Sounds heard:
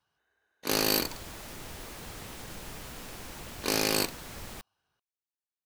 tools